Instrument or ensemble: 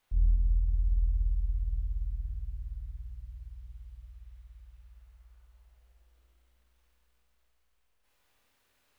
bass drum